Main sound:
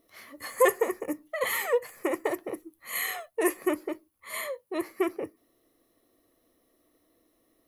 laughter